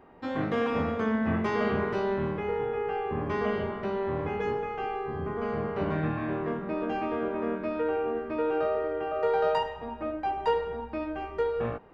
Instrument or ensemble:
solo piano